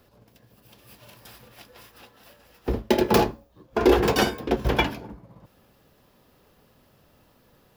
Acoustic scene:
kitchen